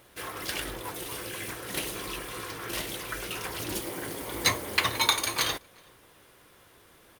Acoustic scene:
kitchen